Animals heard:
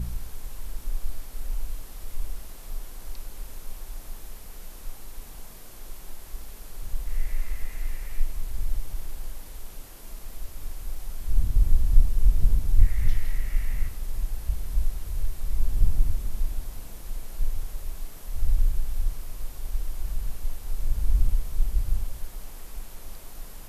Clark's Nutcracker, unidentified bird